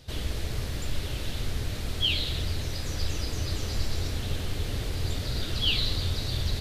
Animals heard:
Nashville Warbler, Ovenbird, Red-eyed Vireo